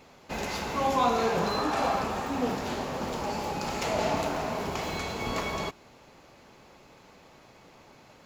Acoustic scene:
subway station